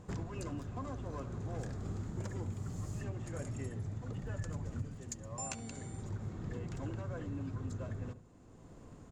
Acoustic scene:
car